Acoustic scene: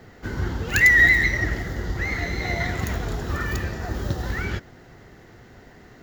residential area